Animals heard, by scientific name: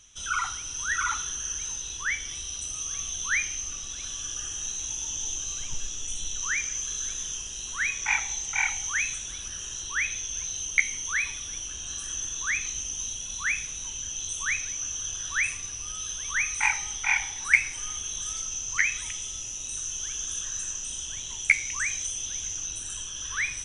Boana raniceps, Leptodactylus fuscus, Pithecopus azureus